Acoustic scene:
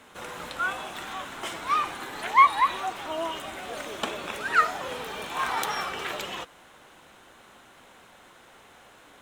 park